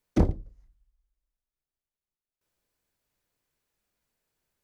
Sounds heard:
knock, wood, door, domestic sounds and home sounds